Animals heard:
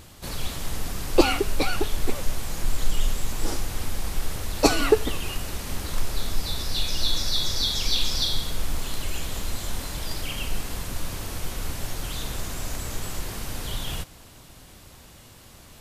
Blackburnian Warbler, Ovenbird, Red-eyed Vireo